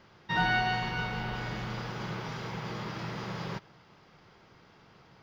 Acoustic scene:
elevator